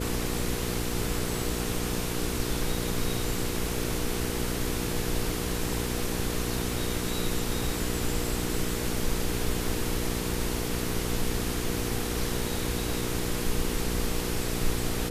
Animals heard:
Golden-crowned Kinglet, Mountain Chickadee